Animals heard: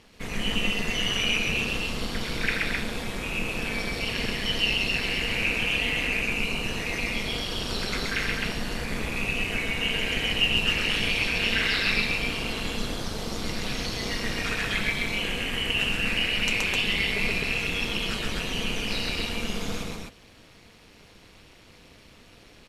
Hawaii Amakihi, Iiwi, Omao, Red-billed Leiothrix